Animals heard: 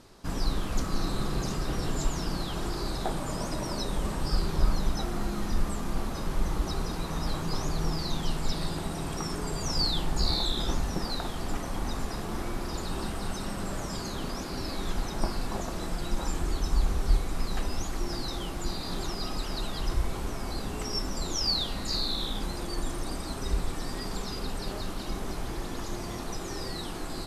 Rufous-collared Sparrow